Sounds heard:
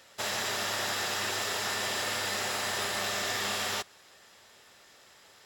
vacuum cleaner